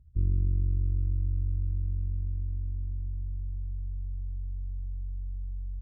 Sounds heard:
bass guitar, guitar, plucked string instrument, musical instrument, music